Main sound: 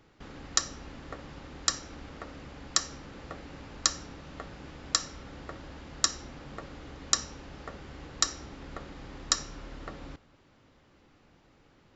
valve